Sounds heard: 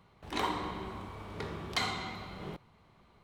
mechanisms